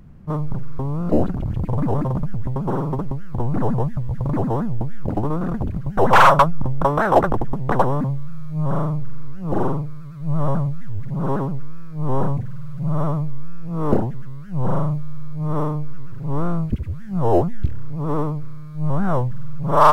3-4 Drunk Lfo
Analog, DIY, Modular